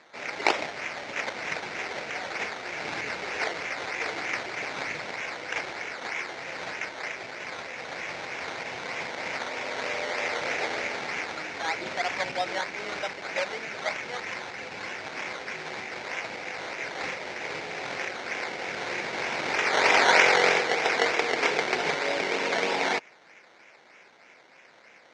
kiembe samaki-07juni-1900-del
A bicycle ride on Kiembe samaki road in the outskirts of Stone Town on Zanzibar. On the 7 June 2006 at 19:00h. I mounted the Sony ECMMS907 microphone on the front of the bike and started recording on my way home in the evening. Recorded on a Sharp MT190H Minidisc.
zanzibar, bicycle, field-recording, street